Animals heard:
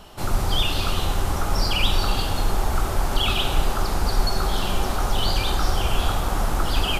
Ovenbird, Red-eyed Vireo